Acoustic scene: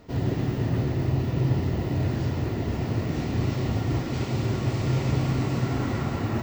elevator